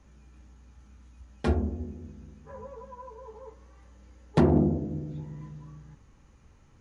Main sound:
washing machine